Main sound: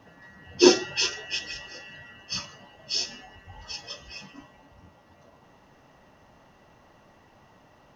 sniff